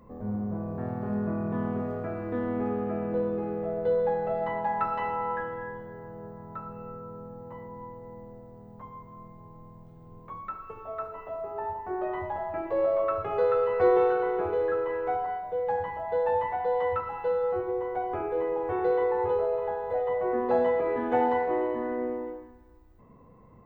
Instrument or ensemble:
solo piano